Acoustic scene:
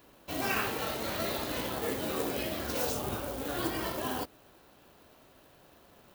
subway station